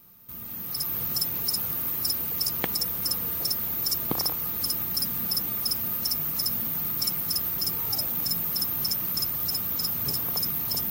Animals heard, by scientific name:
Acheta domesticus